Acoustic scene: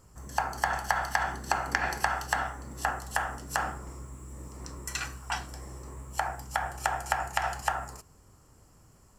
kitchen